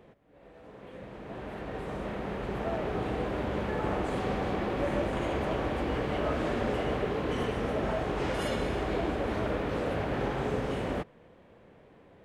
808 St Pancras ambience 3
ambience, atmosphere, field-recording, london, platform, station, st-pancras, train